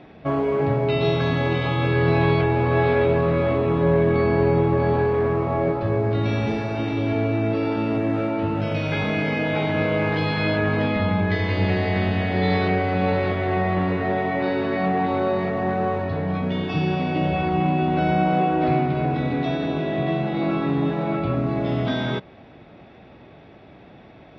mo Opacity complete
warm harmonic chord progressions and Cello sound
enjoy!